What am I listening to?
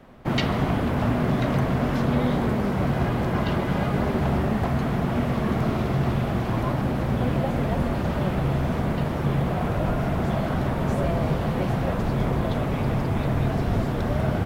Jun Kaneko Dango 04 Android
Urban ambient captured as an attempted contact recording of one of Jun Kaneko’s ceramic Dango sculptures (4 of 4) in San Jose, CA, USA. Sampled on February 12, 2011 using a Sony Ericsson Xperia X10 wired piezo microphone, adhered with putty.
ambient, Android, ceramic, contact, contact-mic, contact-microphone, Dango, field-recording, improvised-mic, Jun-Kaneko, microphone, Sony-Experia-X10, Tape-Machine, urban, wikiGong